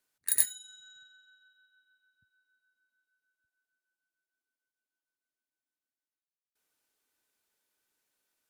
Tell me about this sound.
Bike bell 13
Bicycle bell recorded with an Oktava MK 012-01
bell, bicycle, bike, ring